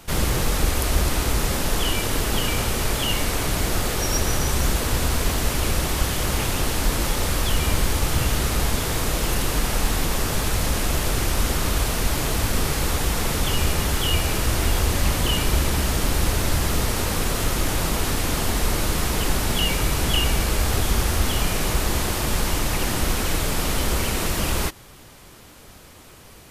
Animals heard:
American Robin, Brown-headed Cowbird